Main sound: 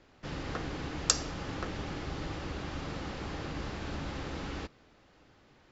valve